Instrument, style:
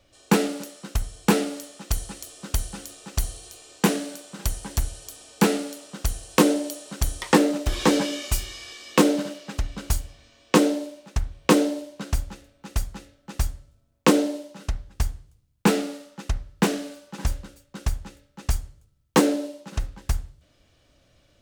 drum kit, hiphop